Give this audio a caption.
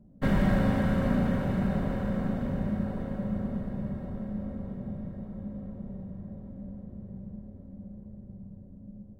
This Sound defines the opposite world where you enter a dimension of a mirror.
Ringing, Sounds, Chimes, SFX, Field-recording, Recording, H4n, Foley, Chime, Music, Ding, Cow, Ring, Sound, Church, Box, Quality, Antique, Cowbell, Bells, Ambience, Wind